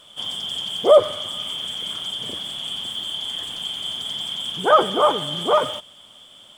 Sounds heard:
bark, cricket, dog, domestic animals and pets, animal, insect, wild animals